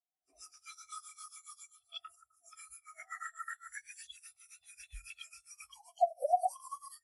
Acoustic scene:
restroom